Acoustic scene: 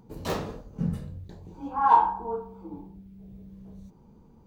elevator